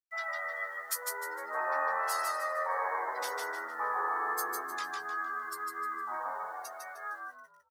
Jazz Background Music Loop
Track: 47
Title: Standby
Genre: Jazz
I've been listening to hotel music and got inspired to compose this Jazz genre. I'm using FL Studio with some free samples & VST. I know Jazz is colorful beings, I'm sorry for chords repetition because it's hard to make it natural and I don't have a keyboard controller either.
ambient, bass, drum, electric-piano, loop